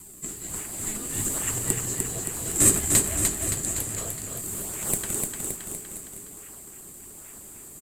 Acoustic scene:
elevator